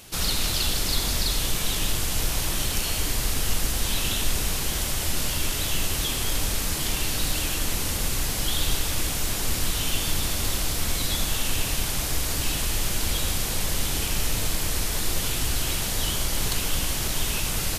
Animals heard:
Blue-headed Vireo, Ovenbird, Red-eyed Vireo